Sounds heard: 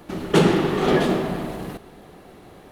engine, mechanisms